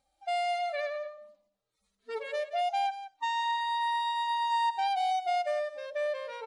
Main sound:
saxophone